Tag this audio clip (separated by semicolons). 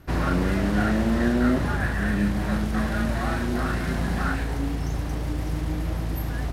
town; machines; city; ambiance; zoom-h1; rio-de-janeiro; field-recording; atmosphere; noise; ambient; ambience; people; street; soundscape; dialog; traffic; brazil; announcements; subway